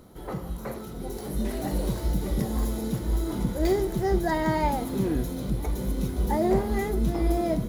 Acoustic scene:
restaurant